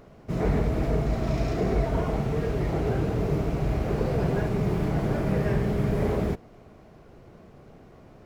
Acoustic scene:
subway